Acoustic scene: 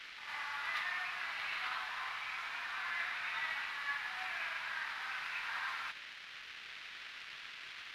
crowded indoor